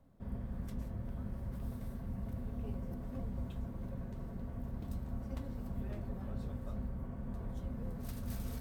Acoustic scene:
bus